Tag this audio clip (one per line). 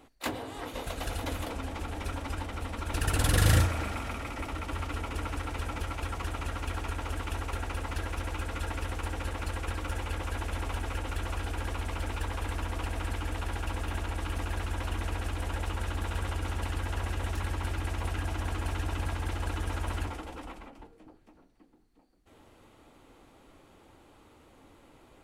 start
engine
shutdown